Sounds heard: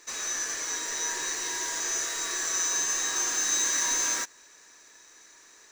vacuum cleaner